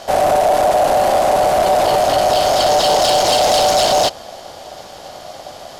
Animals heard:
Ovenbird, Red-eyed Vireo